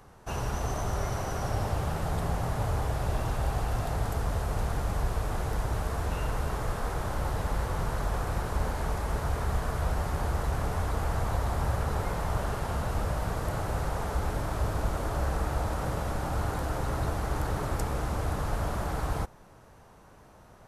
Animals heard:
Downy Woodpecker